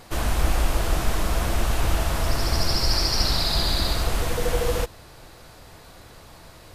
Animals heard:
Pine Warbler